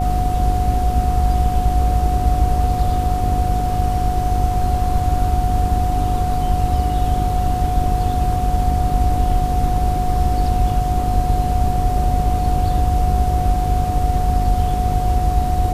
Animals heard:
Black-throated Green Warbler, Red-eyed Vireo